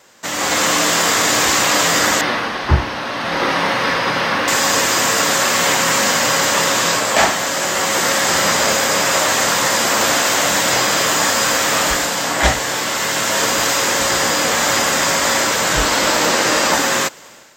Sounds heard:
vacuum cleaner